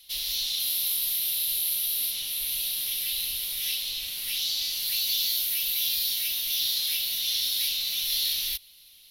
Cicadas and crickets at night near a river in Emei Shan (China)
china, cicada, cricket, crickets, emei, field-recording, insects, nature, night, river, shan, summer